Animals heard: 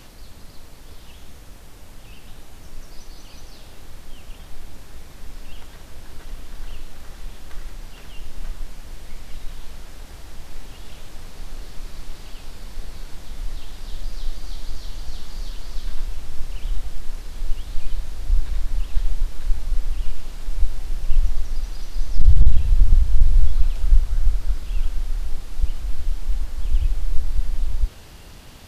Chestnut-sided Warbler, Ovenbird, Red-eyed Vireo